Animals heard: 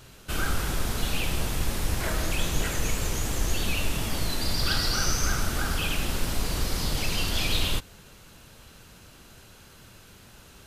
American Crow, Black-and-white Warbler, Black-throated Blue Warbler, Ovenbird, Red-eyed Vireo